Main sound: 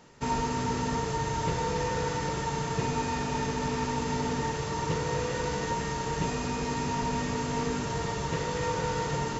slide rail